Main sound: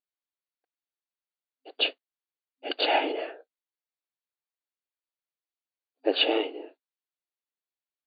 sneeze